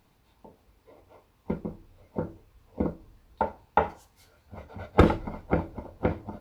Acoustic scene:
kitchen